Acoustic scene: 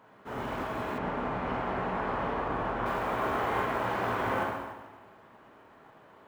residential area